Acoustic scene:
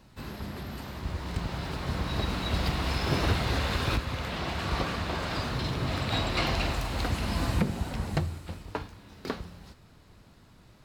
street